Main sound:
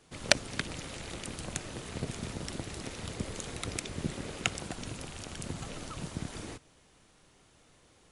fire